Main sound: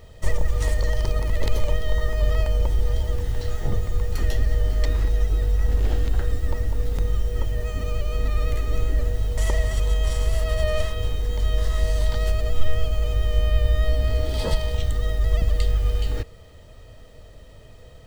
mosquito